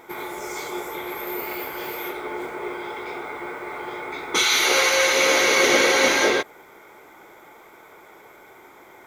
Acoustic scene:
subway